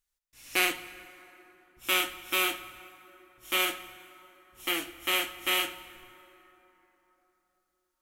Here is the sound of a plastic duck caller
plastic, funny, hunter, duck, lol, squeaking, animal, quack, bird, toy